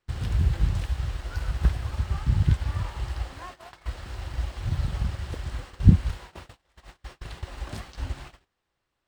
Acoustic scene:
park